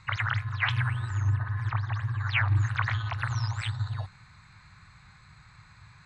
Abstract sounds created by Doug Nottingham for Richard Lerman's Sections realization using Apple Logic, Moog Voyager and .com synthesizers.